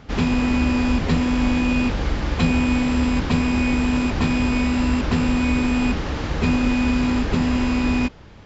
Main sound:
slide rail